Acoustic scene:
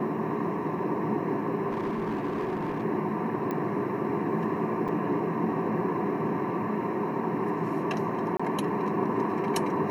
car